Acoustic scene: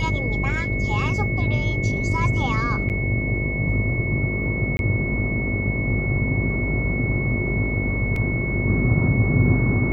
car